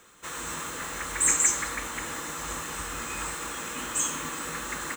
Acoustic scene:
park